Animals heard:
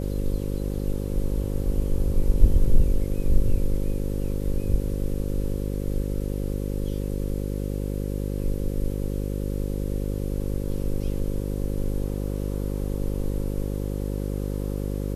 Hawaii Amakihi, Red-billed Leiothrix